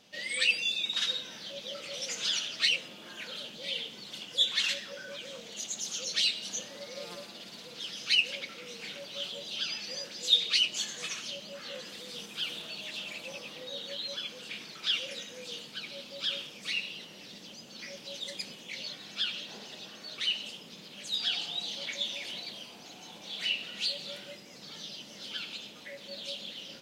20130418 dawn.country.house02
Longish recording of the bird morning chorus around a country house near Castelo de Vide (Alentejo, Portugal). Recorded with Audiotechnica BP4025, Shure FP24 preamp, PCM-M10 recorder. Will somebody notice this recording is great? Esta grabación es cojon**da, espero que alguien se de cuenta